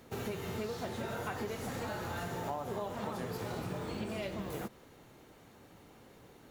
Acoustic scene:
cafe